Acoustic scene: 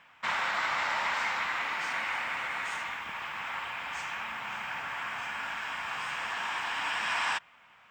street